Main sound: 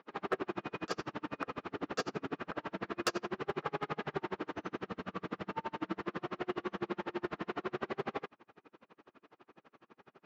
valve